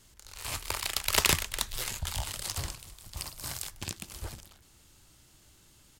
Multiple cracks 3
Some gruesome squelches, heavy impacts and random bits of foley that have been lying around.
blood, foley, gore, splat, vegtables, violent